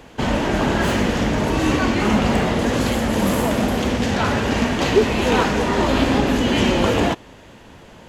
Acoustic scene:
crowded indoor